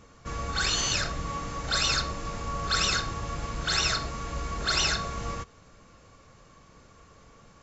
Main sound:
slide rail